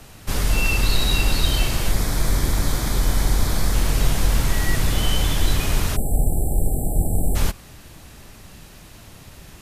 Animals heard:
Dark-eyed Junco, Hermit Thrush